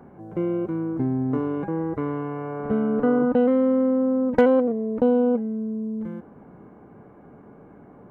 Dmajor folktheme 90bpm
chords, Dmajor, guitar, guitar-chords, rhythm-guitar